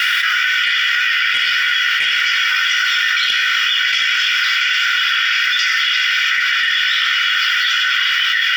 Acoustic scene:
park